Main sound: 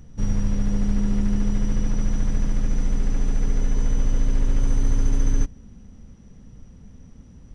washing machine